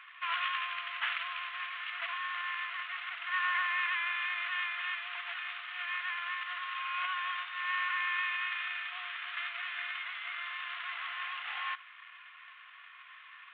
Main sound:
mosquito